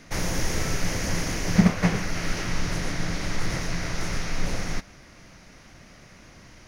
train lausanne geneva changing wagon binaural
between two wagon then inside the train.
binaural, close-up, field-recording, noise, outside, railway, train